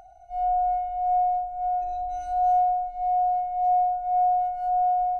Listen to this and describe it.
Making a wine glass sing with a wet finger. The pitch is determined by the amount of liquid in the glass. Same pitch as SingGlass3.